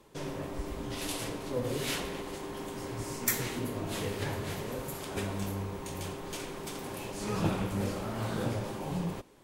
industrial welding short 3x
3 short welds in quick succession
weld, mig-weld, welding, arc-weld, medium